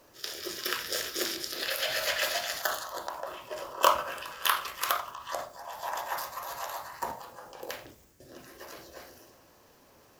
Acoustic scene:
restroom